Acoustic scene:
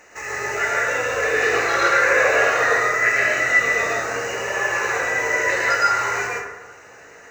restaurant